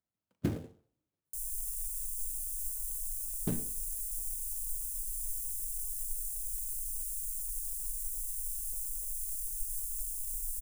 Book cover hit
Recorded with Zoom H4N, built-in microphones at 120°
hit, cover, Book